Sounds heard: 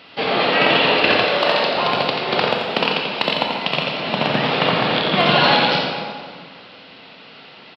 livestock and farm animals and working animals, animal